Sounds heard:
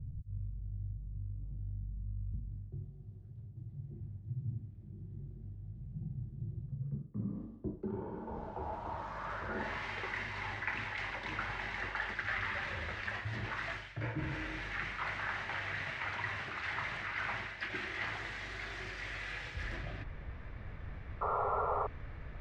cutlery dishes, running water